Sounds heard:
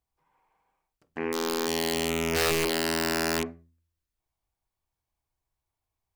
wind instrument and woodwind instrument, musical instrument, music